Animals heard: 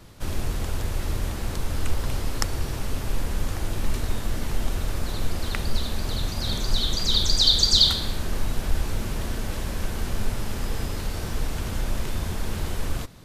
Black-throated Green Warbler, Ovenbird